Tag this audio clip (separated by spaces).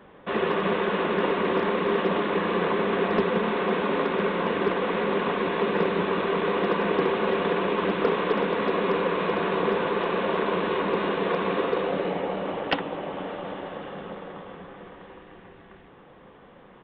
boil hot loud noise steam water